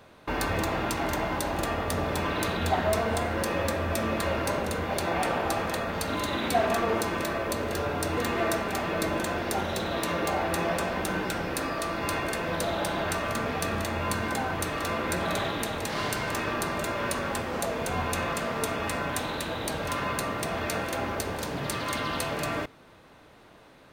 20170423 raw.midside
By request, the raw recording from a Mid/Side setup. Left channel is from a shotgun microphone (MKH60) pointed at an egg timer, and the right channel is from a figure-8 mic (MKH30) getting street ambiance from my balcony. Gear used, Sennheiser MKH 60 + MKH 30 into Shure FP24 preamp, and Tascam DR-60D MkII recorder.
ambiance, atmosphere, field-recording, mid-side, technique, test